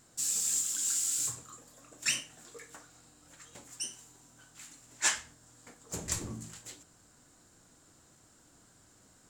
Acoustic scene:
restroom